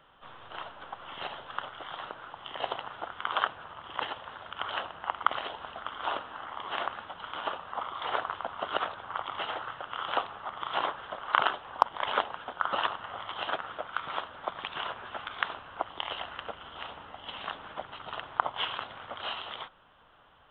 hiking gravel and dried leaves
Footstep sound on gravel road with dried leaves.